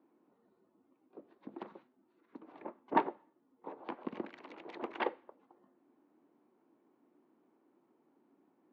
Page Turning
Turning pages in a largish book (dictionary); slow turns, quick turns, flipping through the pages, etc.
Recorded on an iPhone 6s; minimal noise-reduction applied (in Adobe Audition).